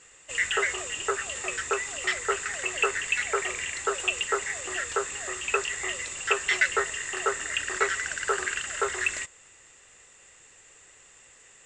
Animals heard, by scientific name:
Boana bischoffi, Boana faber, Physalaemus cuvieri, Sphaenorhynchus surdus